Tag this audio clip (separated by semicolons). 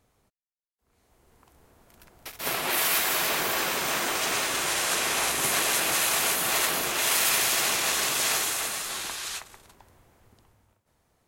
CZ; CZECH; fire; fuze; Panska